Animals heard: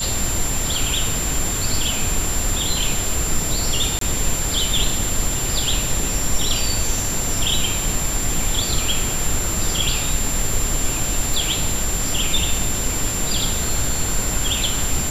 Black-throated Green Warbler, Red-eyed Vireo